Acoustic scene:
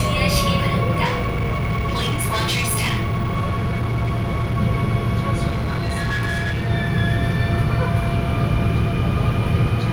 subway